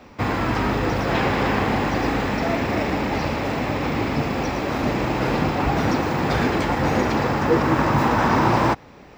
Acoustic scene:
street